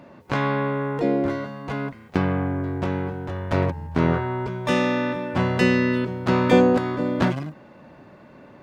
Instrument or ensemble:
acoustic guitar